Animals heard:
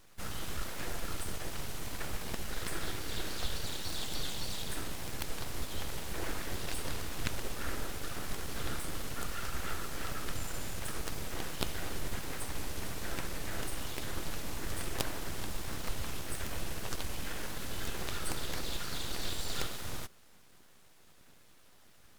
American Crow, Blue-headed Vireo, Ovenbird, Red-breasted Nuthatch, Red-winged Blackbird